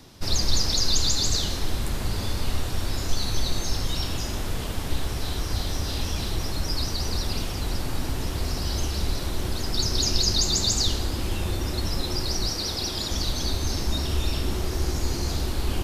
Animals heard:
Chestnut-sided Warbler, Indigo Bunting, Ovenbird